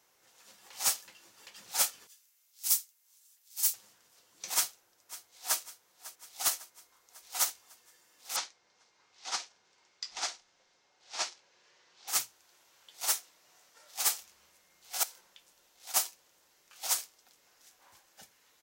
rice in a plastic container
beat, container, plastic, rice